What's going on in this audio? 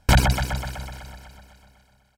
TX81z FX 01
A noisy video-game type hit sound. Created with a Yamaha TX81z FM tone generator.